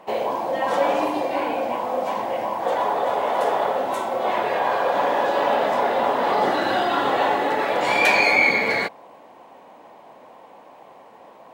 Arcade Zone Atmosphere
Environment in the empty arcade zone. Some pacman sounds in the end.